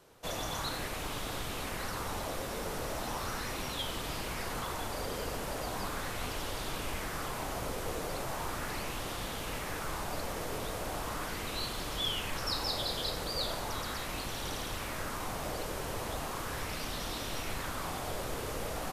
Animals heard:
Dusky Flycatcher, Fox Sparrow, Green-tailed Towhee, MacGillivray's Warbler